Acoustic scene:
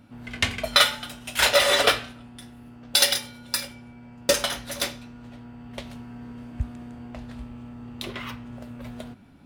kitchen